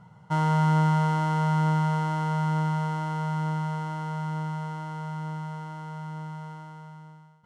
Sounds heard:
organ, keyboard (musical), musical instrument, music